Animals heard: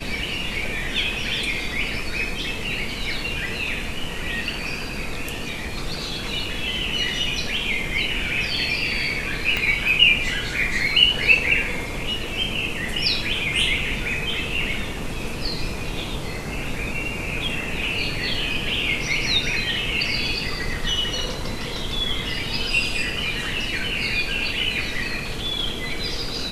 Apapane, Hawaii Amakihi, Red-billed Leiothrix